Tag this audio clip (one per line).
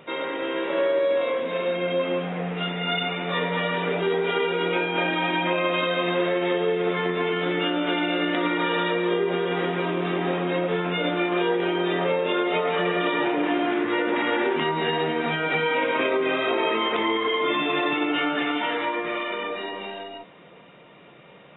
concert
poland
functional-art-museum
museum
poznan
visiting
field-recording
music